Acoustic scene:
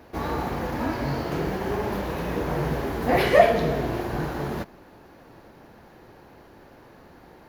subway station